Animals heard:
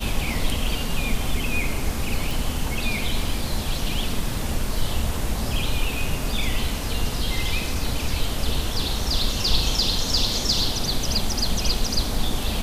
American Robin, Eastern Wood pewee, Ovenbird, Red-eyed Vireo